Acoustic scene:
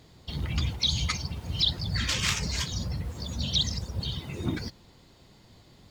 park